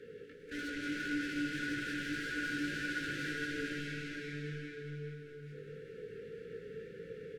Cello - D3 - bad-dynamics-tremolo
Part of the Good-sounds dataset of monophonic instrumental sounds.
instrument::cello
note::D
octave::3
midi note::38
good-sounds-id::2053
Intentionally played as an example of bad-dynamics-tremolo